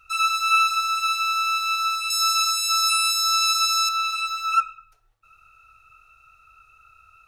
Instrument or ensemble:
tenor saxophone